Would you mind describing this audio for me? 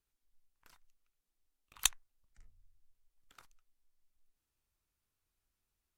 Pistols/Handguns manipulated and toyed with
Sound of various airsoft handguns, both metallic and ABS (Plastic), being cocked, decocked, magazine pulled in and out, trigger pressed when empty, and at the end, a plastic shotgun being cocked and fired.
The weapons being recorded (in order of appearance) are a metallic KJW KP-05 (Hi-Capa, 1911-esque); metallic WE Colt 1911; a ABS Tokyo Marui Beretta M92F, and a chinese plastic short-barreled shotgun.
Recorded with a Studio Projects B1 + M-Audio Fast Track Pro, in a recording studio.
1911, weapon